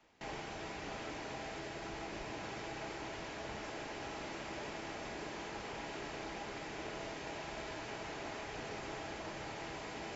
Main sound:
fan